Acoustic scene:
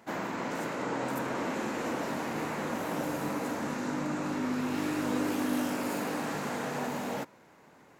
street